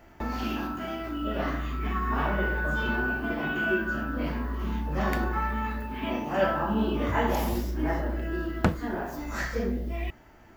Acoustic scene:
crowded indoor